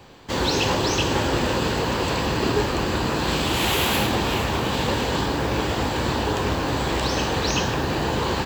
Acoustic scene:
park